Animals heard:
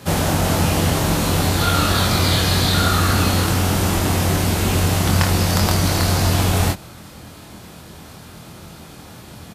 American Crow, Chestnut-sided Warbler, Ovenbird